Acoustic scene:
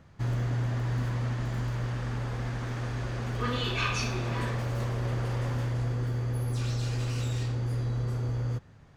elevator